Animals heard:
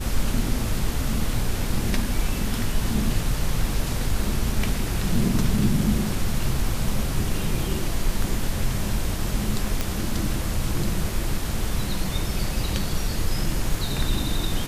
Winter Wren